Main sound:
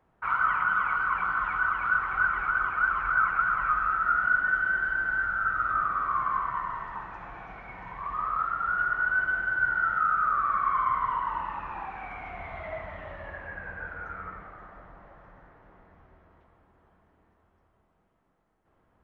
siren